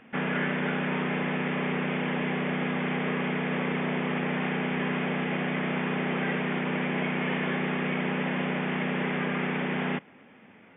Path train from New Jersey to New York recorded on an iPhone. Sometimes you just want a crappity sound like this.